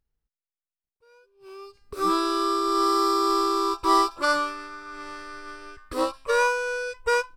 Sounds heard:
harmonica, musical instrument, music